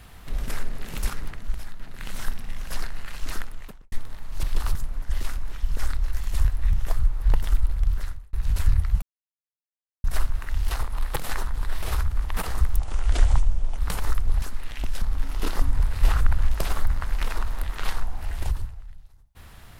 Walking, gravel
A recording of me walking on gravel towards Klosterängshöjden in Northern Lund, Sweden.
field-recording, ambience, gravel, nature, foley, hill, ambient, Walking